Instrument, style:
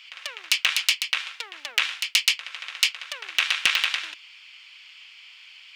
drum kit, funk